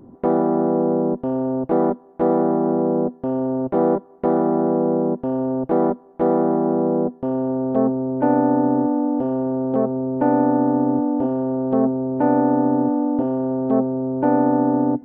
Garageband-made music. Cheerful, relaxing. Great background for games, videos, animations, etc.
cheerful, peaceful, pastoral, relaxing, flute, chirping-birds, song, piano, stardew-valley, atmosphere, garageband, calming, animal-crossing, game-ambience, video-game-music, cottagecore, music